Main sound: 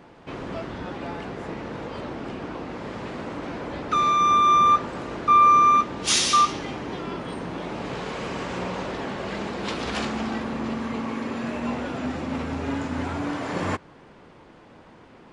bus